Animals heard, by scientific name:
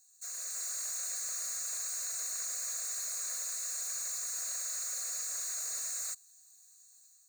Baetica ustulata